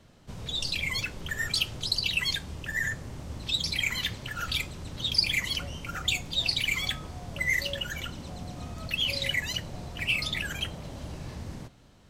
Song of a Magpie Shrike. Recorded with a Zoom H2.
aviary, bird, birds, exotic, field-recording, shrike, tropical, zoo